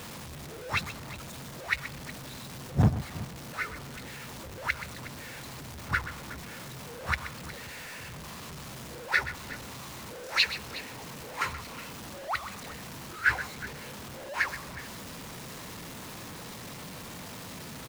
Making swishing swipe type sounds into the mic with my mouth.
mouth, swipes, swish